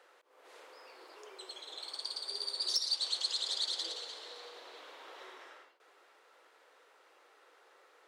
Alpine swift screeching. Recorded in downtown Saluzzo (Piamonte, N Italy), using PCM-M10 recorder with internal mics.